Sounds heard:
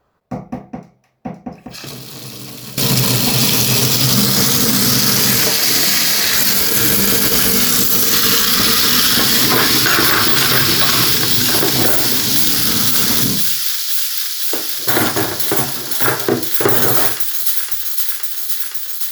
cutlery dishes, running water